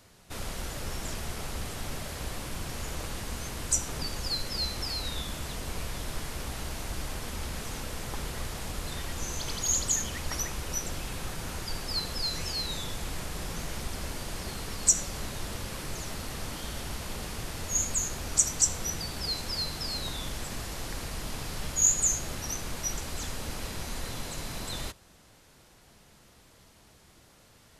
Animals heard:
House Wren, Rufous-capped Warbler, Rufous-collared Sparrow, Rufous-tailed Hummingbird